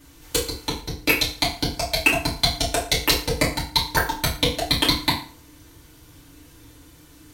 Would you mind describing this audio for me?
SEQUEIRA-Laura-2018-Clap-clac
For this sound I wanted to give a slam sound mixed to a sort of storm sound.
I used the "echo" effect = 4 secondes to give more intensity
blow, slam